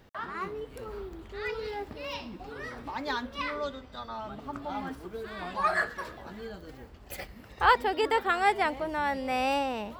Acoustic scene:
park